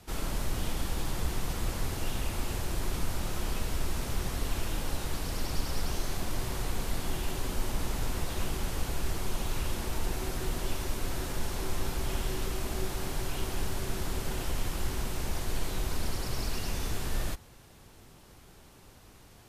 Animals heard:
Black-throated Blue Warbler